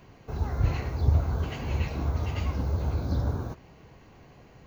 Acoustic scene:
park